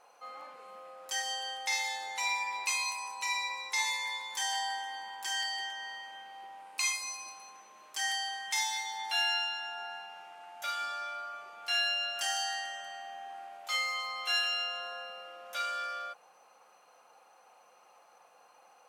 A recording of a carillon clock (automated musical bell ringing) in the Fountain Centre, Belfast. This one is called the Alice Clock, came from Hamburg and was installed in 2000. It is comprised of 24 bells and includes a show of animated figures based on the characters of Lewis Carroll's Alice in Wonderland.
This was very much a spontaneous grab using a small Sony A10. The recording is abbreviated on account of unusable sections with wind interference. I will try and go back and get a better recording using better equipment some time. The clock chimes every hour during the day, playing a different tune each time.